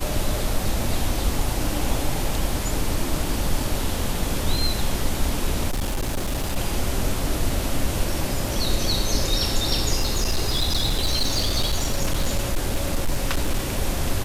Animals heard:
Eastern Wood pewee, Indigo Bunting